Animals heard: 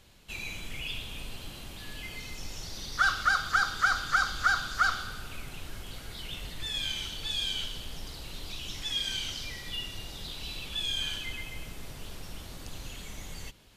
American Crow, Black-and-white Warbler, Blue Jay, Chestnut-sided Warbler, Ovenbird, Red-eyed Vireo, Rose-breasted Grosbeak, Wood Thrush